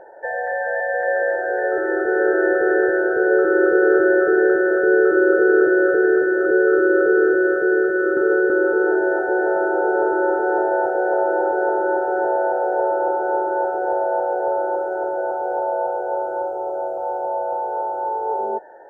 space music ambient
Created using a patch on the Roland MC-505. I recorded it through a M-Audio fast track pro into Sequel 2.
ambience, ambient, atmosphere, float, meditation, pad, relax, relaxing, soundscape, space, synth